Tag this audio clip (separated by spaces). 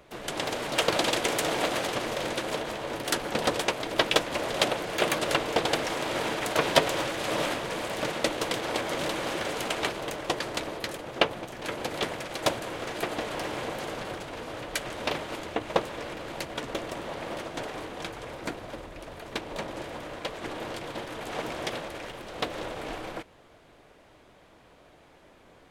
recording field storm a during hail